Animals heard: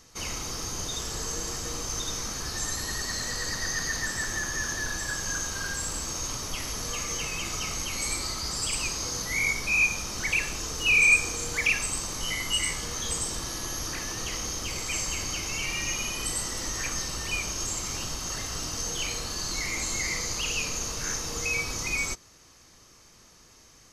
Black-faced Antthrush, Buff-throated Woodcreeper, Gray-fronted Dove, Undulated Tinamou, White-winged Becard